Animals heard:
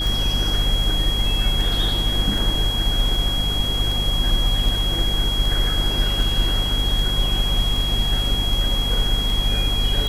Blue-headed Vireo, Hermit Thrush, Northern Parula, Red-winged Blackbird